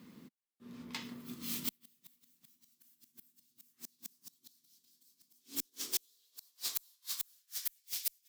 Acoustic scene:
restroom